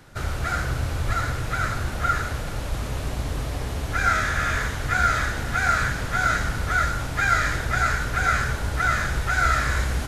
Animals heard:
American Crow